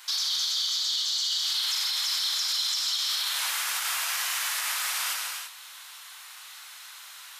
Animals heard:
Ovenbird